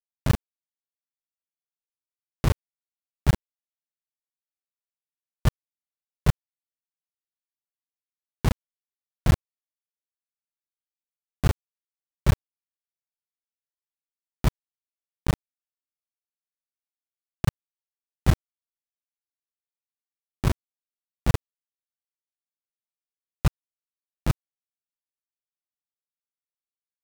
heartbeat-20bpm
A synthesised heartbeat created using MATLAB.
body, heart, heart-beat, heartbeat, human, synthesised